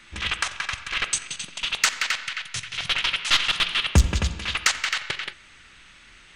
Glitch Drum loop 8b - 2 bars 85 bpm
Loop without tail so you can loop it and cut as much as you want.
percussion, drum, percussion-loop, glitch, beat, electronic, rhythm, loop, drum-loop, groovy, drums